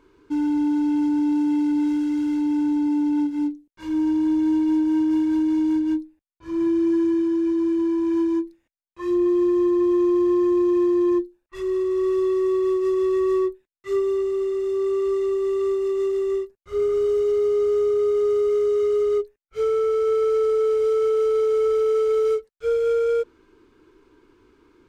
panflute scale octave and a half
to be sliced up and used in a program like SliceX to make a midi controlled instrument. could also be sliced up and placed manually, I suppose.
I used a 3/4 in. diameter PVC tube stopped at one end and water to create all of the notes. the notes have even temperament. they may be slightly off in terms of tuning at the top end, but overall, I'd say not too much.
also, I used a pop filter, but halfway through I realized that for a lot of the notes I was somewhat blowing on the mic (pop filter can only do so much). I'm sure if some were to take the time and listen for it they would, but this effect is not terribly noticeable.
chromatic, flute, instrument, music, musical, note, notes, octave, pan, panflute, pipe, PVC, scale, wind